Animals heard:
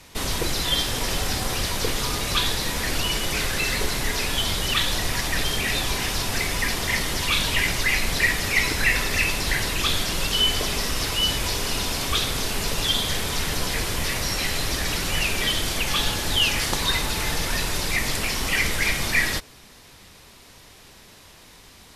Yellow-whiskered Greenbul